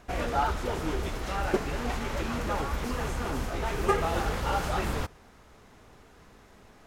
160609 09 Ponto da Linhas Alternativas
Longitude: - 38.96740347
Latitude: - 12.60202748
Elevação: 10 m
Local: Ponto das Topique em frente a Guaimbi
Bairro: Centro
Data: 10\06\16
Hora: 10:21
Descrição: Ponto das Topiques
Gravador: Sony D50
Tags (palavras-chave): Cachoeira Ponto das Topiques em frente a Guaimbi
Duração: 01:54
Autor: Gilmário e Wesley
cachoeira, estaciones, brazil, terminal, linea